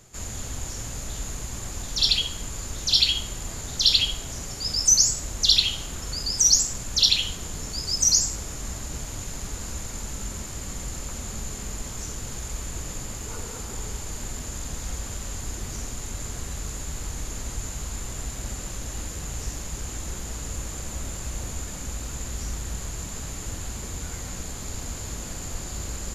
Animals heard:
Cabanis's Wren